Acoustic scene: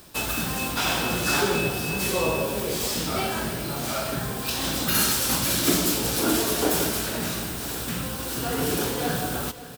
cafe